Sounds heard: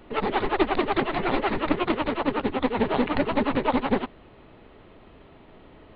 zipper (clothing), domestic sounds and home sounds